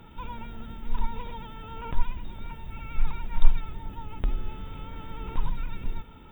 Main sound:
mosquito